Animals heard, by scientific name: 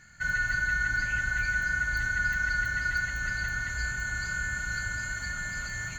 Quesada gigas